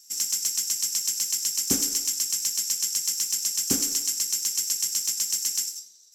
Happy Trance - Tambourine - 120bpm
Part of the Happy Trance pack ~ 120 Bpm
These is an original, rhythmatic, catchy, synthesized tambourine shaker, ready to be looped & built upon